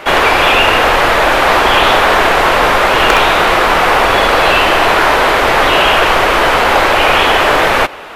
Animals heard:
Hermit Thrush, Red-eyed Vireo